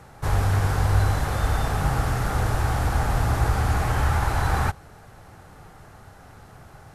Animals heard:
American Robin, Black-capped Chickadee